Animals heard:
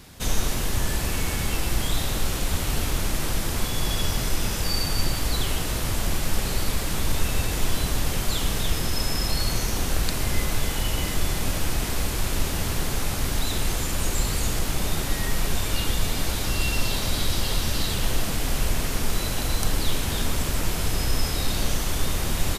Black-throated Green Warbler, Blackburnian Warbler, Blue-headed Vireo, Eastern Wood pewee, Hermit Thrush, Ovenbird